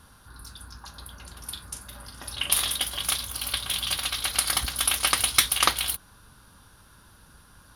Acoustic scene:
kitchen